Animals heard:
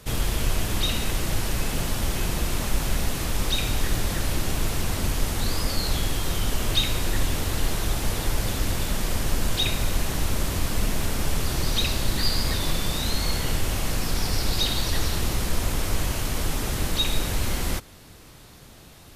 American Robin, Chestnut-sided Warbler, Eastern Wood pewee